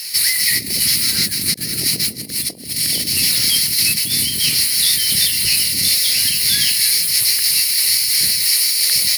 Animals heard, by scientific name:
Cicadatra atra